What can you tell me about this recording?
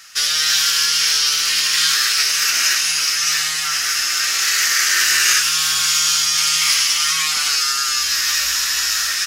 Electric razor shaving a face
electric, razor